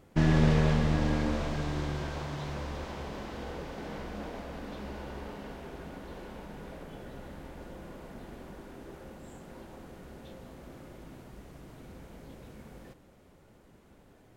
A helicopter passes above my house around five o'clock p.m. on the sixteenth of June 2007 in Amsterdam. Recorded with an Edirol cs-15 mic plugged into an Edirool R09,
street, noise, engine, field-recording, helicopter